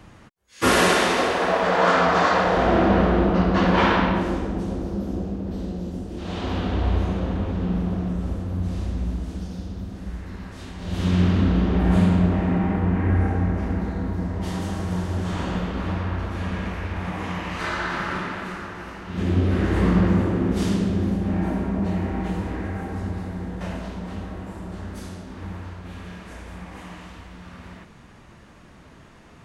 A stylised prison soundscape I made for a stage play